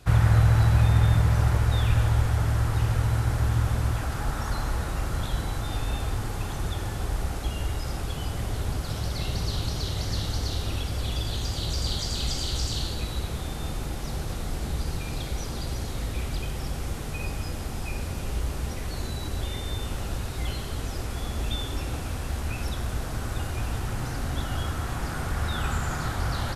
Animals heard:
Black-capped Chickadee, Gray Catbird, Ovenbird